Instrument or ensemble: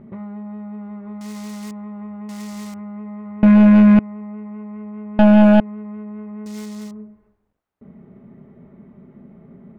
cello